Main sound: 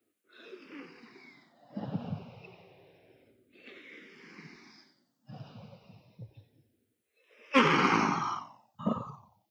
sniff